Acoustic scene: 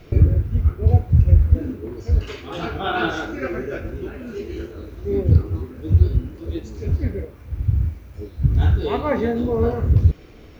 residential area